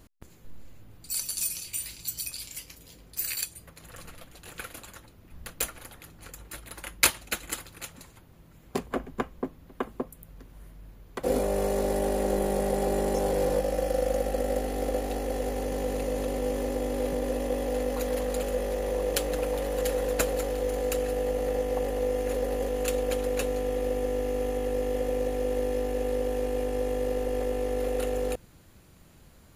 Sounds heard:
coffee machine, keyboard typing, keychain